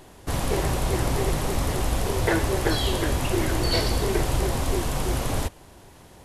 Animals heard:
Gray Catbird